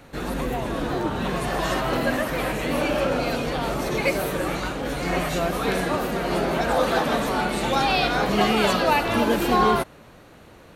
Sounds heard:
chatter, crowd, laughter, human group actions, human voice